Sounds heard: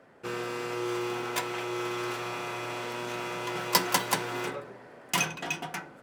domestic sounds and home sounds